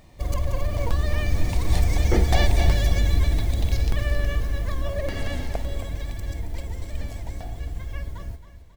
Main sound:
mosquito